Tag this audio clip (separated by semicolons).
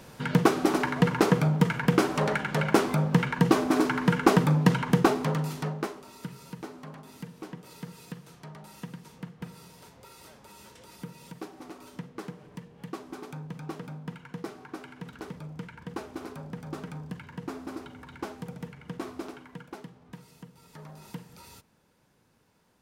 production; beats; drums; Washington; dc; gogo; drummer; beat; bucket; drum